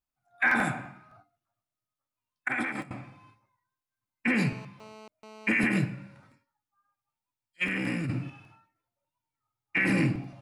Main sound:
throat clearing